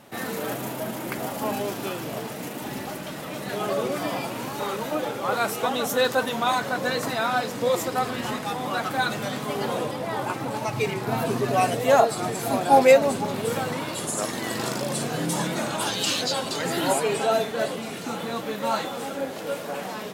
Field recording of a large marketplace in Sao Paulo, Brazil.